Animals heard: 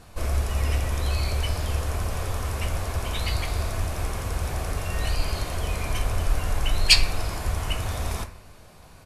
Eastern Phoebe, Red-winged Blackbird